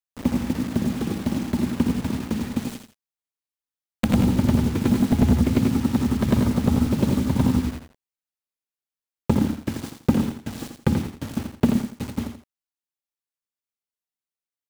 some simple drum beats for your music composition toolbox, maybe...
bits, fragments